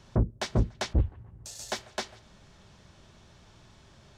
Drumloop 02 114bpm
Roots onedrop Jungle Reggae Rasta
Roots, Rasta, Reggae, Jungle, onedrop